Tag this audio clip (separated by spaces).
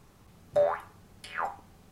bounce cartoon jews-harp jump platformer